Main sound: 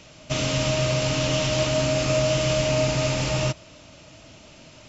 valve